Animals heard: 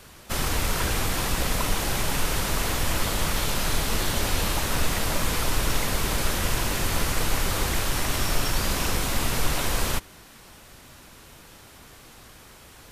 Black-throated Green Warbler, Ovenbird